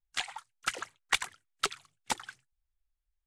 Water Footsteps
footstep, steps, water, walk, footsteps